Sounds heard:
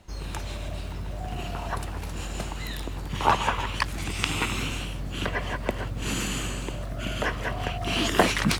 dog, domestic animals and pets, animal